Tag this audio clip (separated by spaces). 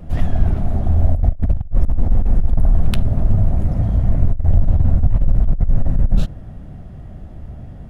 water city river